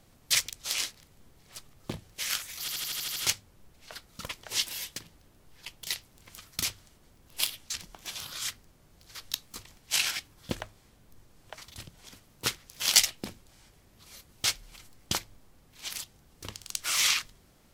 paving 04b sandals shuffle tap
Shuffling on pavement tiles: sandals. Recorded with a ZOOM H2 in a basement of a house: a wooden container filled with earth onto which three larger paving slabs were placed. Normalized with Audacity.
step, footstep, steps, footsteps